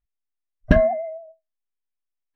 Small flask stuck in a mug which i dropped on the floor.
interesting sound which i then recorded three times slightly different microphone settings.
Used Swissonic Digital Recorder with stereo mics.